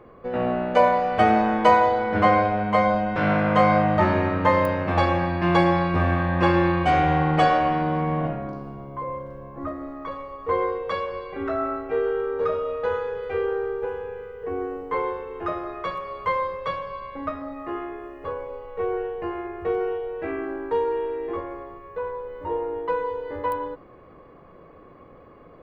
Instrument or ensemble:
solo piano